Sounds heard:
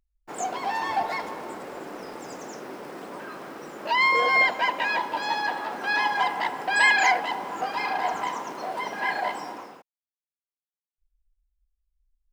bird vocalization and bird call and bird song, bird, wild animals, animal